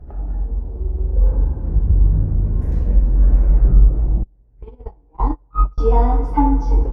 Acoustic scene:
elevator